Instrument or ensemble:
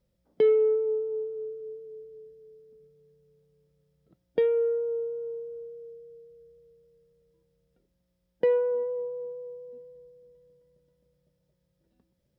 electric guitar